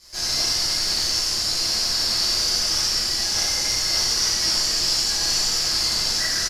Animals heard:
Black-faced Antthrush, Hauxwell's Thrush, Mealy Parrot, Screaming Piha, unidentified bird